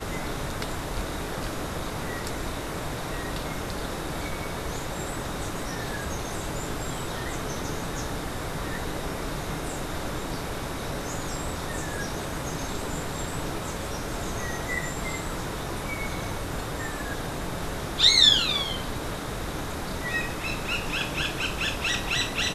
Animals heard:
Roadside Hawk, Steely-vented Hummingbird, Yellow-backed Oriole